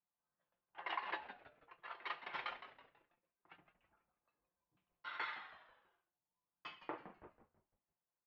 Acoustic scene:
kitchen